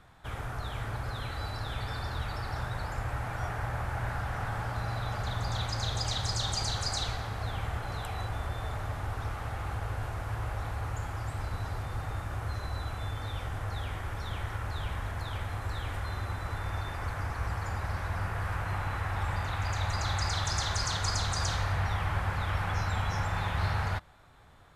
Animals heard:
Black-capped Chickadee, Common Yellowthroat, Northern Cardinal, Ovenbird, Song Sparrow, unidentified bird